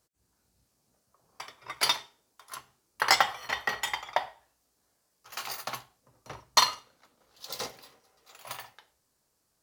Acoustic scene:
kitchen